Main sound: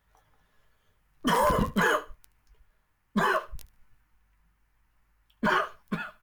cough